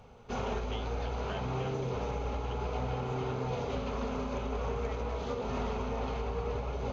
Field recordings extracted from videos I took while travelling on a vaporetto (small public transport canal boat) along the Grand Canal. You can hear the water, the engine revving as the boat criss-crosses the canal from one stop to the next and the(mostly English)chatter of other passengers on the boat. On "Venice2" horns are blown by other vessels and someone says at the end "I'm getting off the boat". I have joined 2 tracks on this one and there is a small gap, but with the right equipment that can be edited out. All in all very evocative of the busy atmosphere in Venice, even in March (2012).
Grand-Canal, Venice-Italy, ambience, boat-engine, busy-river, chatter, engine-noise, river-traffic, tourists, vaporetto